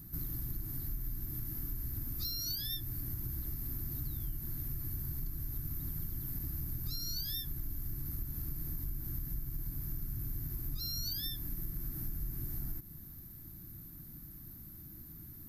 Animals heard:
Eurasian Skylark, Hawaii Amakihi